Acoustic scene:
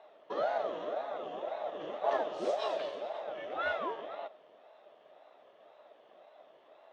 park